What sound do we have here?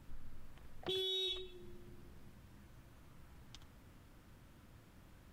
Car horn sounding